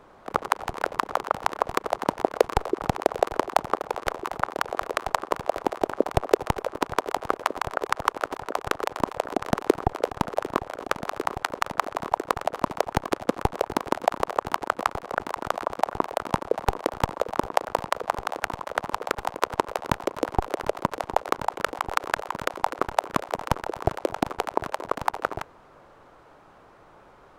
synthetic, cricket-like sounds/atmo made with my reaktor-ensemble "RmCricket"
noise, cricket, atmosphere, synthetic, clicks, glitch